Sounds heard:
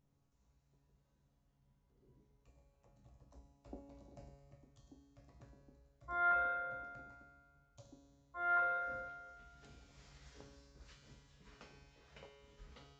footsteps, keyboard typing, phone ringing